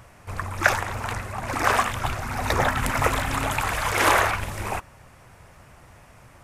Lake water sound
A recording made at Pamvotis lake Ioannina Northwestern Greece.
Greece, waves, water, Pamvotida, nature, field-recording, Lake, Ioannina, Epirus, Pamvotis